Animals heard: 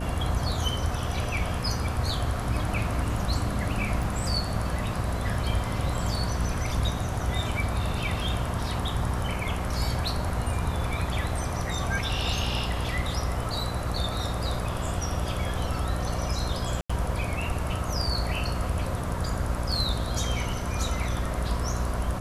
Gray Catbird, Red-winged Blackbird